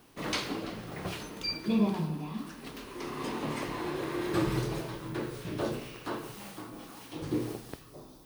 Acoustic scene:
elevator